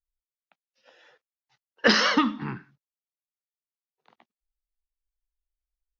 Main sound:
cough